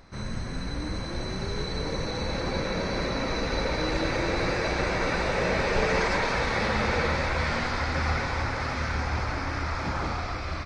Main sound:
bus